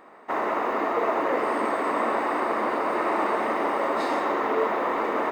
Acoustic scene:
street